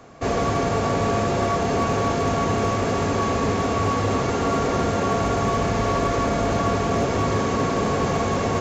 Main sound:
fan